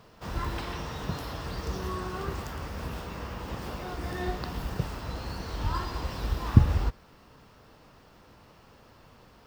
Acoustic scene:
residential area